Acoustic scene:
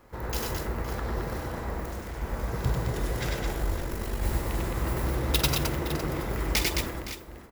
residential area